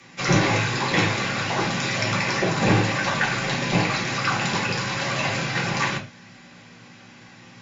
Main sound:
pump